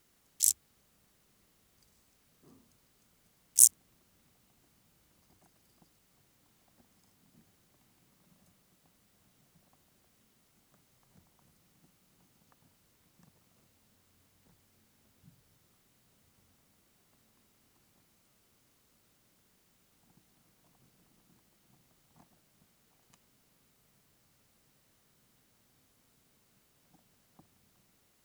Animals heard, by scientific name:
Chorthippus brunneus